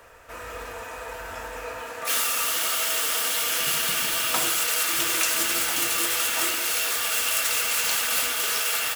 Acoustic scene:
restroom